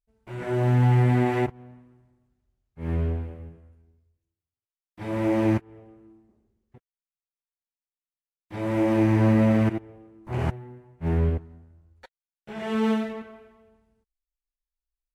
These are string samples used in the ccMixter track, Corrina (Film Noir Mix)